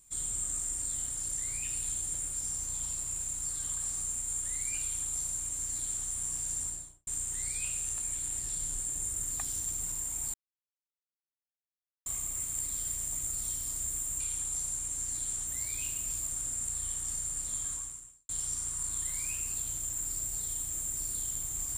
Birds and bugs in the woods of Costa Rica
Birds and insects and other sounds recorded in the Osa Peninsula of Costa Rica. Daytime. December 2015. Recorded with an iPhone.